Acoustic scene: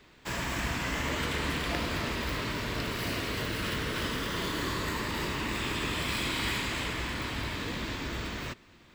street